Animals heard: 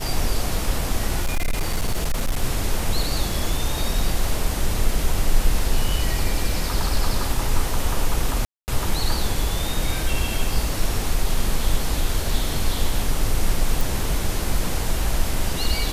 Dark-eyed Junco, Eastern Wood pewee, Ovenbird, Wood Thrush, Yellow-bellied Sapsucker, Yellow-rumped Warbler